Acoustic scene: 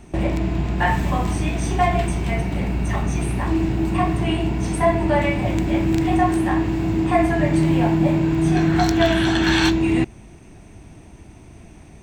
subway